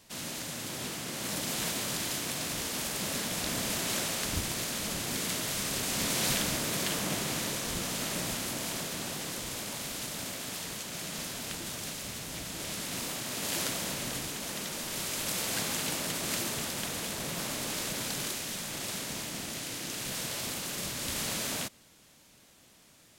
Tuuli puissa ja pensaissa, metsä / Light wind, breeze in the woods, leaves rustling in the trees and bushes
Hiljainen, kevyt, puuskittainen, suhiseva tuuli metsässä, lehdet kahisevat.
Paikka/Place: Nigeria
Aika/Date: 14.02.1989